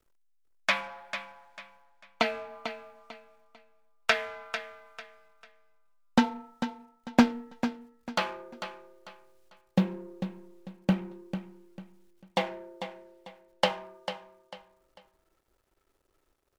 50 Timbales Hits
50 timbales samples in about a minute fifteen. Just single samples, not a beat or loops et cetera.
bongo, boom, conga, rasta, kettle-drum, jungle, fill, percussion, bank, reggae, slap